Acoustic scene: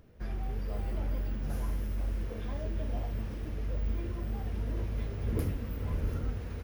bus